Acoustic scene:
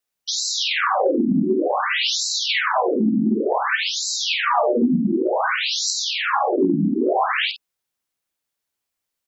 cafe